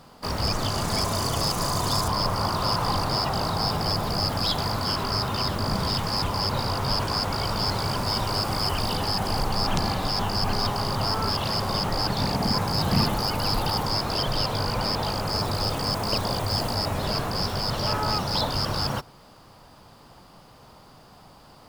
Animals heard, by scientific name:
Eumodicogryllus bordigalensis